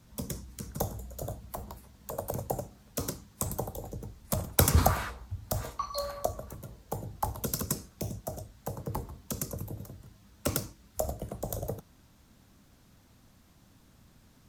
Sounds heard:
keyboard typing, phone ringing